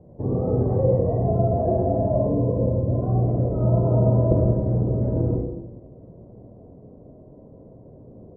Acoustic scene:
crowded indoor